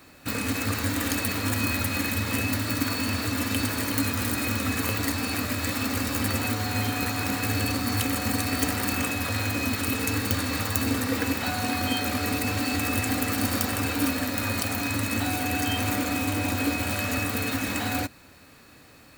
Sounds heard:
bell ringing, running water, vacuum cleaner